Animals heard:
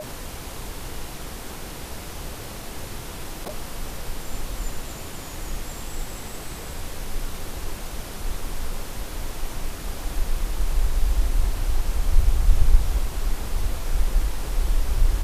Golden-crowned Kinglet